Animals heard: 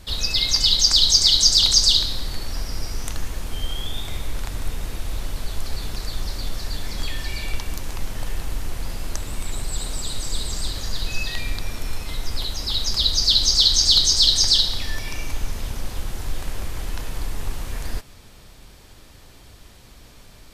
Black-and-white Warbler, Black-throated Blue Warbler, Eastern Wood pewee, Ovenbird, Wood Thrush